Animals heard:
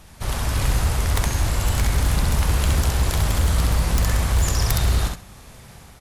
Black-capped Chickadee